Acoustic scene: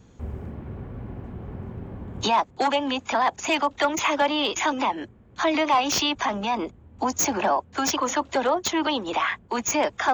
car